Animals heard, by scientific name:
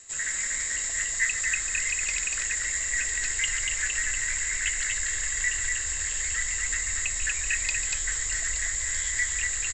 Boana bischoffi, Elachistocleis bicolor, Scinax perereca, Sphaenorhynchus surdus